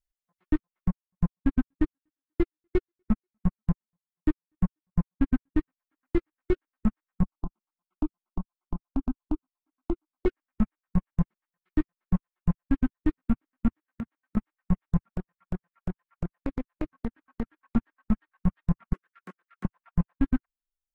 Wet pizza rat 2 (351998 lg steam-whistle-lo-fi)
Delayed distorted synth stab melody
delay, distant, dry, electric, electronic, loop, melodic, melody, remix, resample, rework, synth, synthesizer-loop, synthesizer-melody, synth-loop, synth-melody, trance